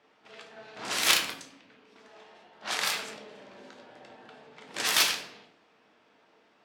Sound produced when we read and browse a newspaper. This sound was recorded in the library of UPF.